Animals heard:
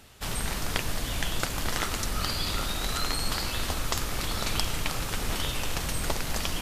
American Crow, Eastern Wood pewee, Red-eyed Vireo